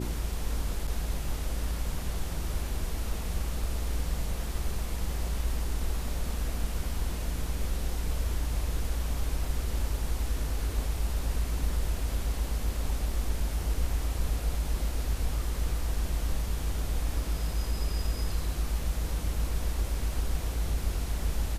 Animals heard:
Black-throated Green Warbler